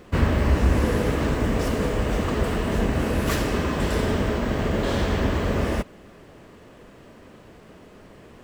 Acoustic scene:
subway station